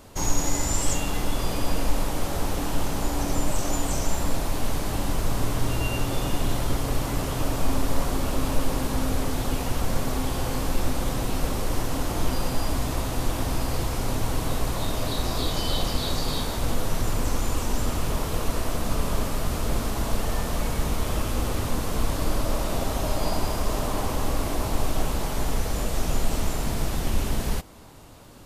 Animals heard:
Barred Owl, Black-throated Green Warbler, Blackburnian Warbler, Hermit Thrush, Ovenbird